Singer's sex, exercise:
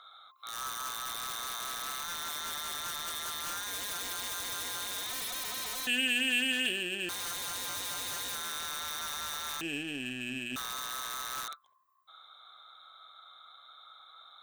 male, arpeggios